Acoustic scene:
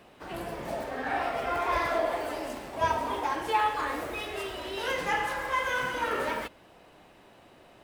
crowded indoor